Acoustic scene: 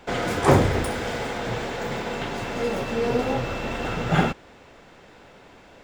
subway